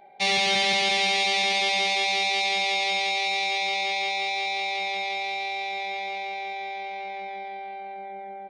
Dist Chr Grock 2strs 12th up
Fretted 12th fret on the D (4th) string and the 15th fret on the G (3rd) string. Up strum.